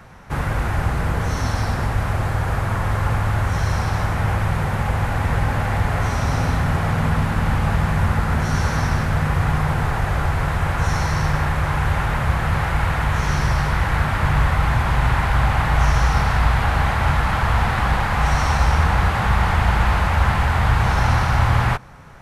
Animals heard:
Gray Catbird